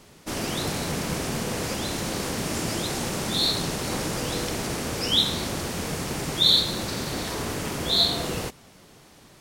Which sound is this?
Ambiance in a forest in France, Gers.wind in the trees, many birds, distant frogs, distant streams.Recorded A/B with 2 cardioid microphones schoeps cmc6 through SQN4S mixer on a Fostex PD4.
ambiance, bird, country, day, forest, france, frogs, gers, tree, wind